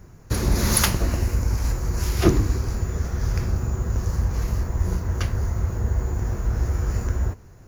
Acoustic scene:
elevator